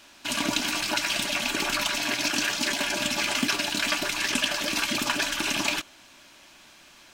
Agua cae en Tanque
Folie de Agua cayendo en un tanque de concreto